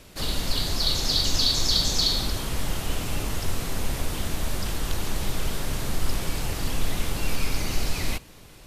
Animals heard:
Chestnut-sided Warbler, Ovenbird, Red-eyed Vireo, Rose-breasted Grosbeak